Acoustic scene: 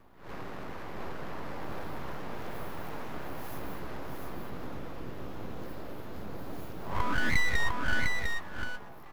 residential area